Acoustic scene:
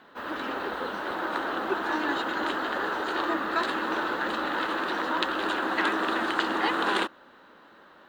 park